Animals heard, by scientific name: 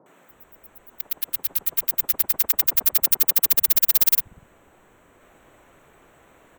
Platystolus martinezii